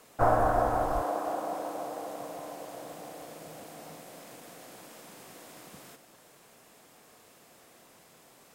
propane tank deep hit 1
Field recording of approximately 500 gallon empty propane tank being struck by a tree branch. Recorded with Zoom H4N recorder. For the most part, sounds in this pack just vary size of branch and velocity of strike.
field-recording, hit, metallic, propane, reverberation, tank, wood